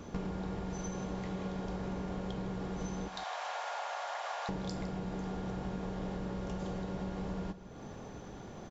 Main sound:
pump